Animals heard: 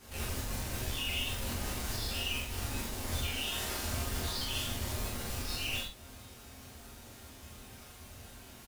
Red-eyed Vireo